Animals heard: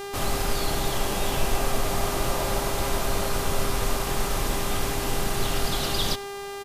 Eastern Wood pewee, Ovenbird, Veery